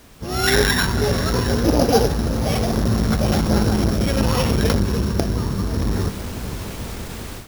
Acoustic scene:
park